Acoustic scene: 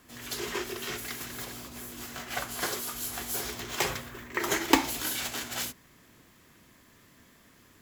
kitchen